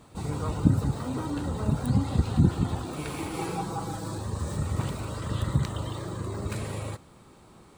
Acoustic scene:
residential area